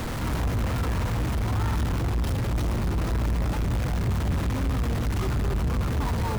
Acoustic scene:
residential area